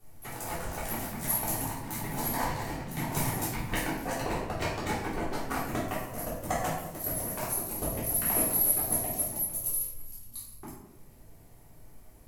dog chain on leather boots